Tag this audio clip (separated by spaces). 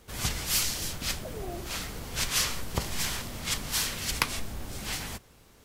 footstep footsteps steps